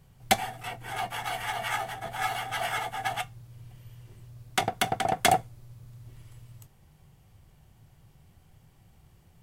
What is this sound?
metallic scratches an rubs
Someone handling something metal.
matallic, matel, rub, scratching